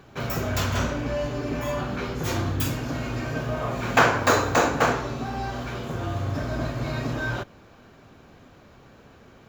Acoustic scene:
cafe